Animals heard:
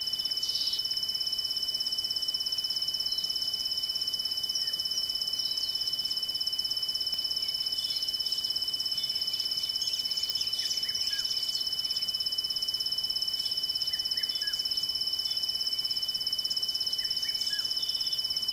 Rattling Cisticola, White-browed Sparrow-Weaver